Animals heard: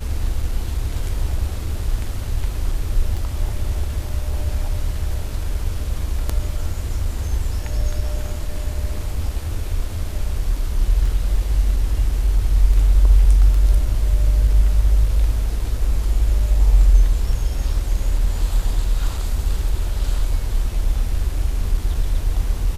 American Goldfinch, Black-and-white Warbler